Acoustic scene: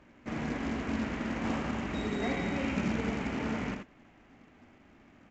subway station